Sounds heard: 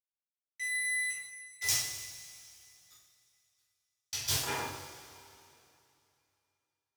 cutlery dishes, microwave